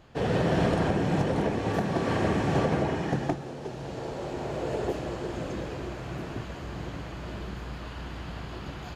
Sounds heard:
vehicle